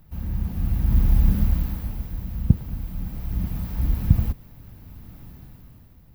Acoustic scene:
residential area